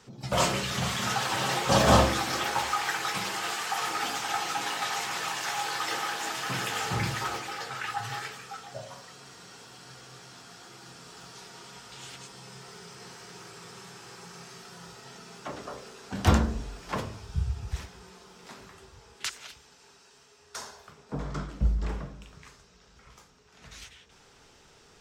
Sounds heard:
door open close, footsteps, light switch, toilet flushing